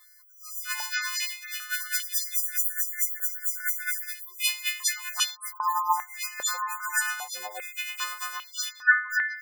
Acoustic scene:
restroom